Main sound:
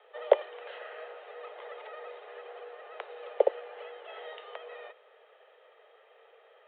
mosquito